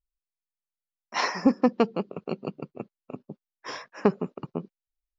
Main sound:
laughter